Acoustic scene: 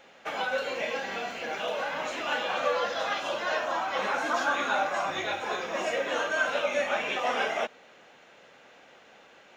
restaurant